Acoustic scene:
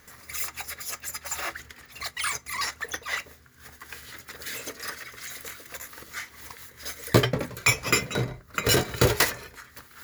kitchen